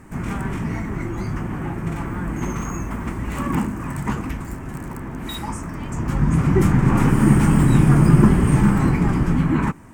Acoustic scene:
bus